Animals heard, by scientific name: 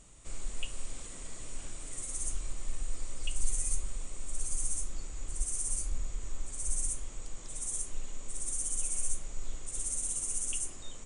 Sphaenorhynchus surdus